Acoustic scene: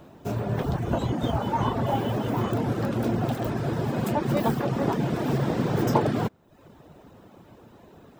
subway station